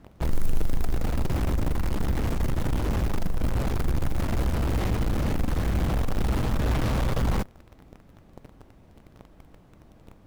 121203 01 Winter city at night from the second floor, it is snowing, passing cars
Winter city moscow at night from the second floor, it is snowing, passing cars
Recorded mono with sennheiser mkh 816t and rycote
city, snow, night, winter, moscow